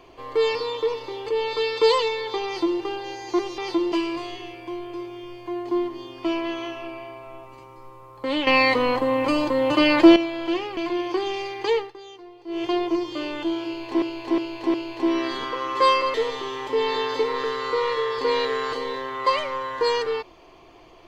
Sitar long
Recording of me messing around on the sitar in my basement.